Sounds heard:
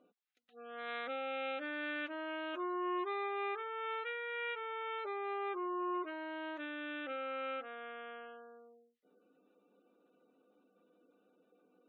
wind instrument and woodwind instrument, musical instrument, music